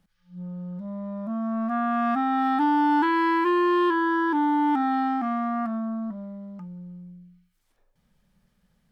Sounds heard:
wind instrument and woodwind instrument, musical instrument, music